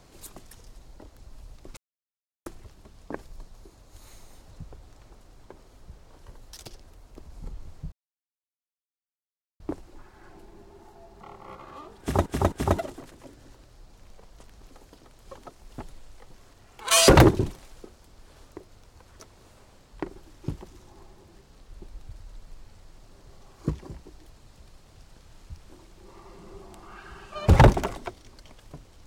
I was recording wind ambience as Hurricane Sandy was currently swirling around. Along this bike trail I found this wooden ramp. Upon standing on it I realized it moved! And better yet it made some pretty cool creaking sounds!